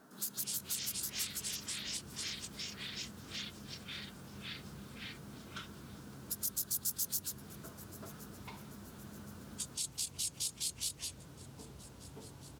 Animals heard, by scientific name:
Chorthippus vagans